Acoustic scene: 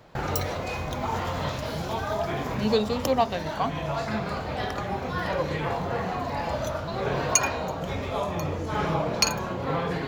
restaurant